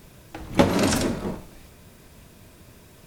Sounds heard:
drawer open or close, domestic sounds and home sounds